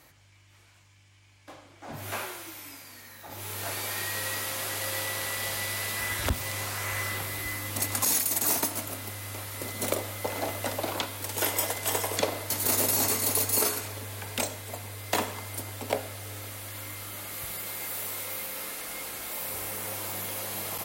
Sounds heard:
cutlery dishes, vacuum cleaner